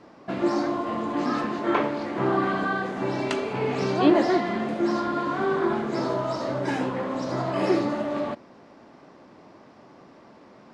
through the window kotor 08.05.16
08.05.2016: street in Kotor in MOntenegro. Singing audible through the window.
Rekorder - marantz pmd661 mkii + shure vp88 (no processing).
ambience, fieldrecording, music, singing, song, street